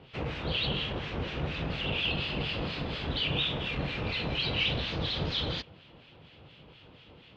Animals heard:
Ovenbird, Pine Warbler, Red-eyed Vireo, Veery